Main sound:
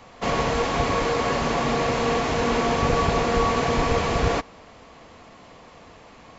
fan